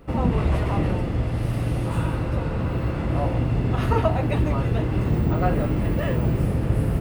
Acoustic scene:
subway